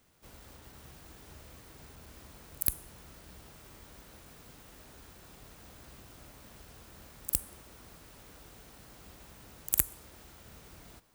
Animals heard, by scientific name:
Parasteropleurus perezii